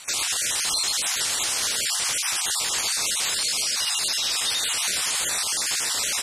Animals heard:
Hermit Thrush, Orange-crowned Warbler